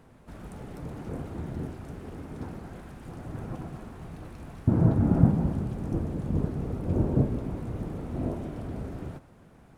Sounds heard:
thunder, thunderstorm